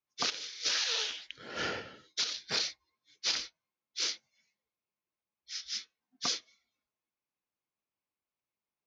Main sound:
sniff